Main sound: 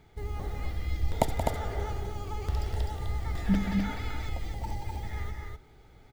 mosquito